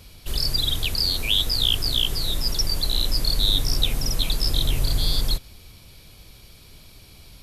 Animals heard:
Eurasian Skylark